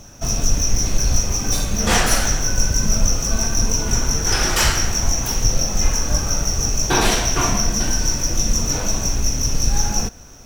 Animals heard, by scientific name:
Gryllodes sigillatus